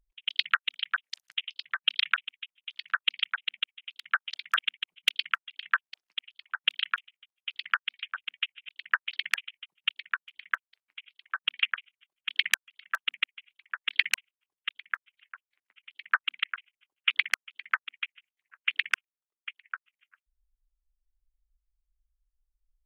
One in a series of somewhat similar sounds created by playing some sounds into a few strange delays and other devices.
ambient, delay, echo, filter, glitch, rhythmic, sound-design, synth